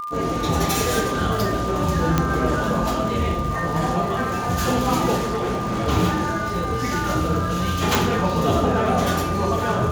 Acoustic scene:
restaurant